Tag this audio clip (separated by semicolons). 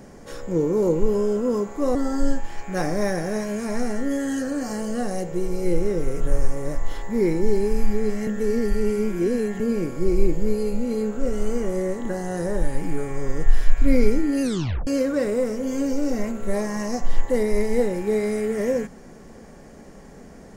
carnatic; carnatic-varnam-dataset; compmusic; iit-madras; music; varnam